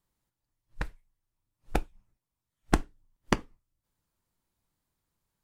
The sound of me hitting my chest. You could use it for fight scenes etc.